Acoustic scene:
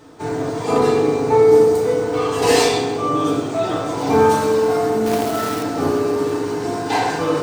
cafe